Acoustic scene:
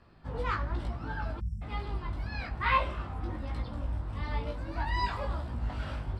park